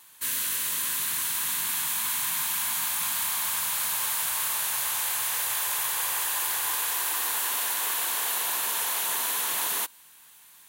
Endless Shower Delta w
sound-art, electronic